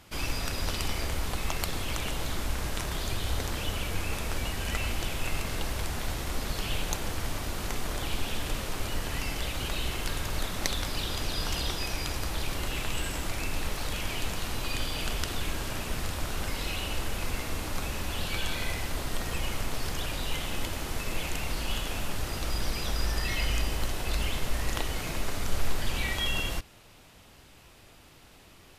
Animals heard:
American Robin, Ovenbird, Red-eyed Vireo, Wood Thrush, Yellow-rumped Warbler